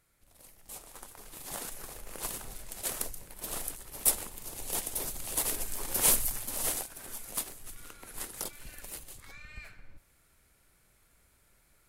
walking on gravel, recorded from front of person walking